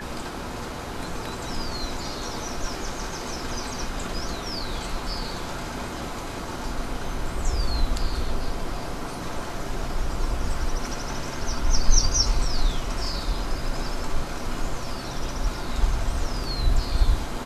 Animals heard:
Rufous-collared Sparrow, Slate-throated Redstart